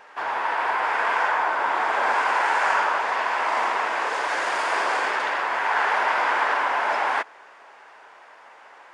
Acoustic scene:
street